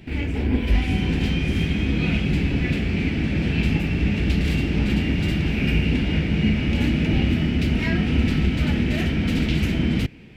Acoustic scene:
subway